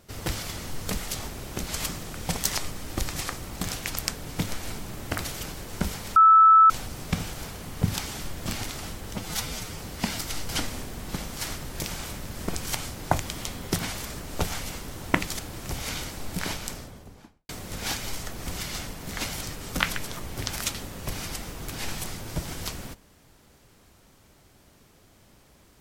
concrete 02a socks walk
Walking on concrete: socks. Recorded with a ZOOM H2 in a basement of a house, normalized with Audacity.